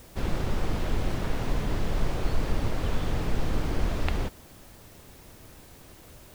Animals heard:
Blue-headed Vireo